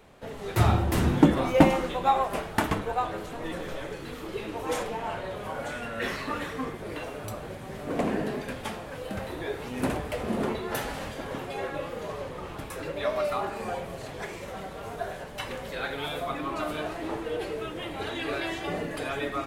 Ambient sound inside cafe dining
Soundscape recording from inside the dining room of a cafe on the table menus, 13:00 to 14:00 h.